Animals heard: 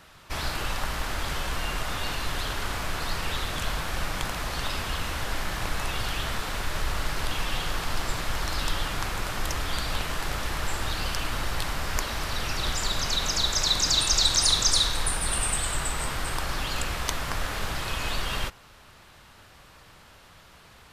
Ovenbird, Red-eyed Vireo, Unknown